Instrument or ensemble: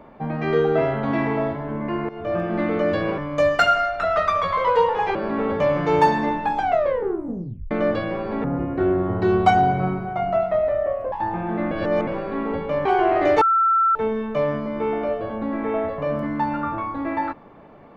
solo piano